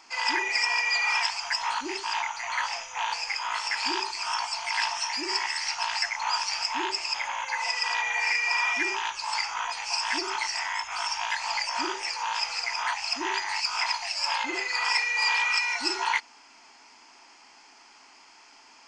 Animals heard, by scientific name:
Dendropsophus minutus, Dendropsophus nanus, Elachistocleis matogrosso, Leptodactylus labyrinthicus, Physalaemus albonotatus, Pithecopus azureus, Scinax fuscovarius